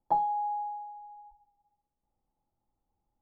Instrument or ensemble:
folk harp